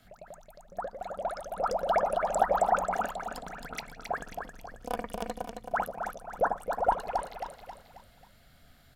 Bubbling water recorded with Neumann TLM103
boiling, bubbling, bucket, hoseneumann, squishy, studio, water